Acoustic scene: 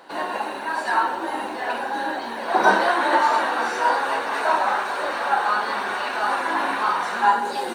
cafe